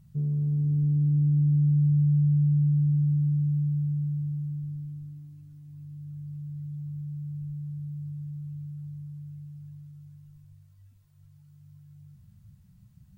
Standard open D Major 7th chord. The same as D Major except the B (2nd) string which has the 2nd fret held. Down strum. If any of these samples have any errors or faults, please tell me.
7th, acoustic, chords, clean, nylon-guitar, open-chords